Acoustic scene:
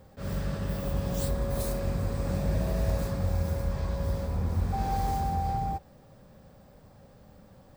car